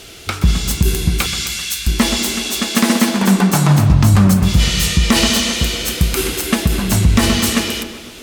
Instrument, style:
drum kit, jazz